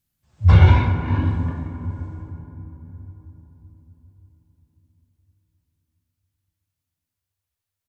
This pack of 'Monster' noises, are just a few recordings of me, which have lowered the pitch by about an octave (a B5 I think it was), and then have processed it with a few effects to give it slightly nicer sound.
beast, beasts, creature, creatures, creepy, growl, growls, horror, monster, noise, noises, processed, scary